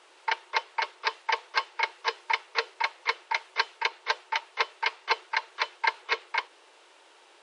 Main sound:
bell